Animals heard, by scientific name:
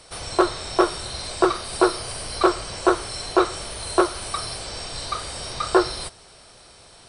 Boana faber